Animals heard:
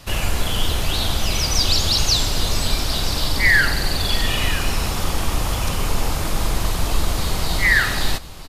Blackburnian Warbler, Chestnut-sided Warbler, Ovenbird, Pine Warbler, Scarlet Tanager, Veery, Wood Thrush